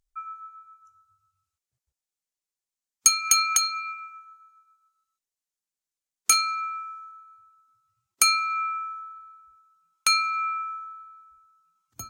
Wine Glass Toast Clink
Tapping on a wine glass as one would to bring attention to a toast at a party.